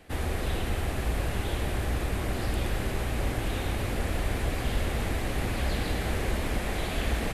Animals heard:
Red-eyed Vireo